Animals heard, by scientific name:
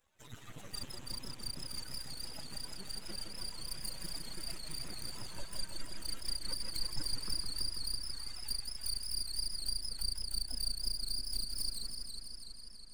Gryllus campestris